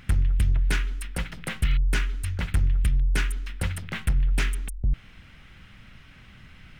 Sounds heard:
drum kit, percussion, musical instrument, music